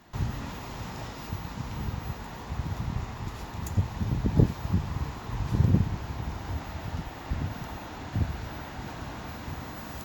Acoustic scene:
street